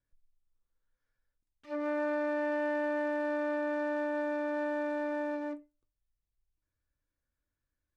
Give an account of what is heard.
Part of the Good-sounds dataset of monophonic instrumental sounds.
instrument::flute
note::D
octave::4
midi note::50
good-sounds-id::3024